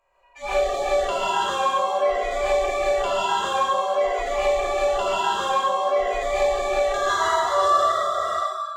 Hype Crowd
Something 2 Get The cROWD HypEd.